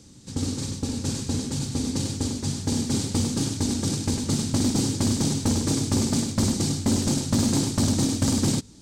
drum fragments music composition toolbox
toolbox, fragments, drum, composition, music